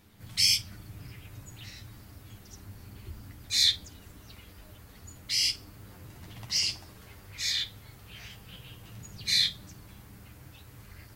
20090628.unknown.call.02
calls from an unseen bird, very close and clear. Recorded near Centro de Visitantes Jose Antonio Valverde (Donana, S Spain) using Sennheiser MKH60 + MKH30 > Shure FP24 > Edirol R09 recorder, decoded to mid/side stereo with Voxengo free VST plugin